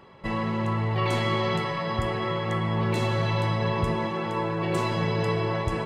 Vibrant Steps: Sparkling Indie Shoegaze Intro Music
commercial, film, guitar, heavenly, podcasts, reverb, score